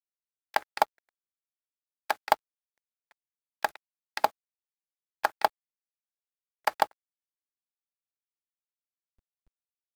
button press plastic alarm clock
press, alarm, clock, plastic, button